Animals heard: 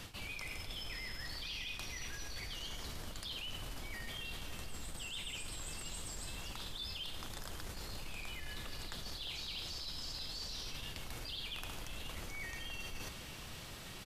Black-and-white Warbler, Black-throated Green Warbler, Dark-eyed Junco, Ovenbird, Red-breasted Nuthatch, Red-eyed Vireo, Rose-breasted Grosbeak, Wood Thrush